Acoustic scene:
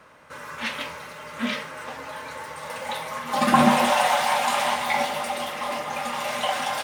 restroom